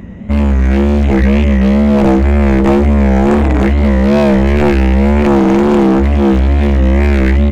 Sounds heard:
musical instrument, music